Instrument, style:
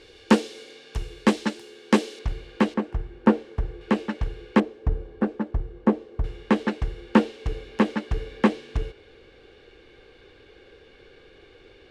drum kit, rock